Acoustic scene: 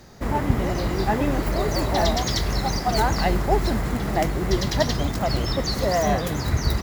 park